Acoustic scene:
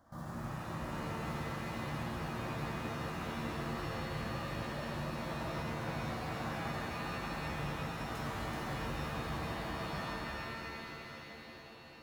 subway